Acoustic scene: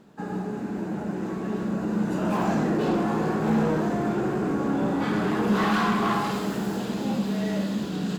restaurant